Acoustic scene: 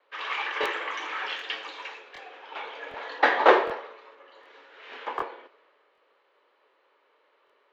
restroom